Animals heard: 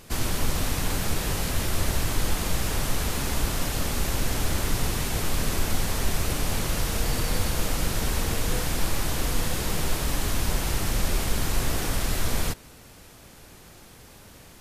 Black-throated Green Warbler